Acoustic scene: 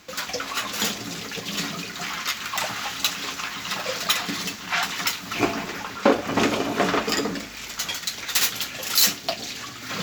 kitchen